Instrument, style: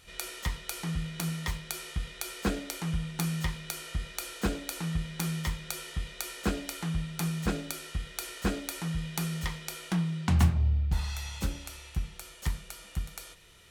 drum kit, dance